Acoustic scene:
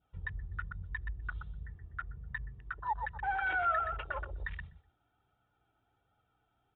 car